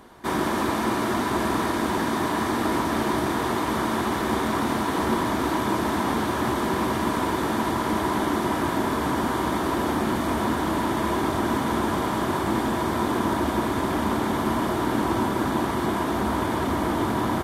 Hervidor de agua
ZoomH2n, Domestic, Field-recording, Hervidor, Sound-design